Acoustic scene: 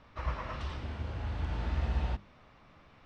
residential area